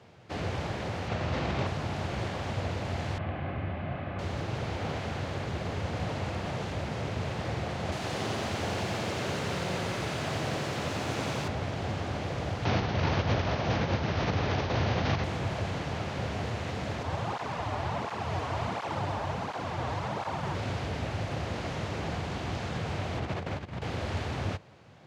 sea from the clifftop
Short track of the sea from above. Recorded on a sandy cliff on the westcoast of Denmark. Not much happening. No sea birds, just the wind! Rode NT1-a microphones, FP24 preamp into R-09HR recorder.
wind, ocean, clifftop, denmark, field-recording